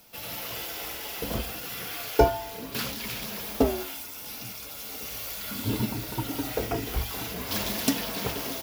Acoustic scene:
kitchen